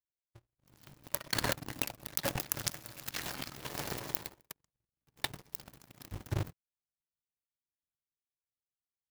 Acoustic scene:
kitchen